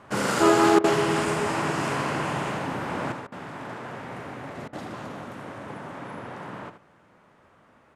Field recording of Times Square in New York City recorded at 6 AM on a Saturday morning. The recorder is situated in the center of Times Square, some cars (mostly taxis) are underway, some (very few) people as well, cleaners and a team of subway construction workers are on the scene.
Recording was conducted in March 2012 with a Zoom H2, mics set to 90° dispersion.
ambience, ambient, atmosphere, cars, city, field-recording, mid-range, morning, New-York, noise, NY, people, soundscape, street, Times-Square, traffic